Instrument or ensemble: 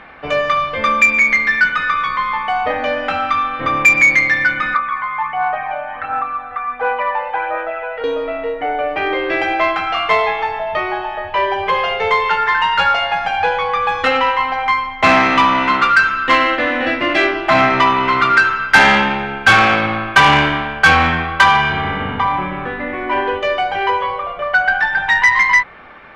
solo piano